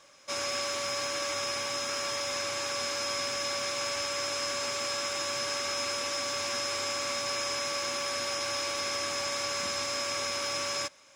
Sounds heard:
vacuum cleaner